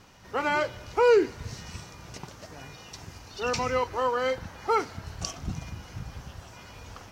ceremonial cannon fire
Memorial day cannon fire and closing remarks from Presidio San Francisco. empty crowd noise and build up, mild siren, then two ordered cannon fires
ceremonial, cannon, day, fire